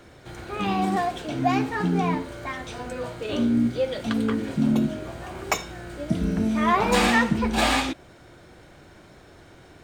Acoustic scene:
crowded indoor